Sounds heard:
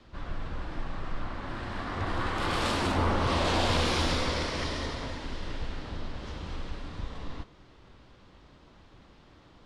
car passing by, engine, car, motor vehicle (road), vehicle